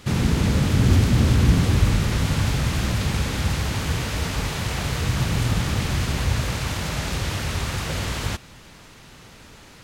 gewitter berlin
stereo recording of a thunderstorm. enjoy.
field-recording, rain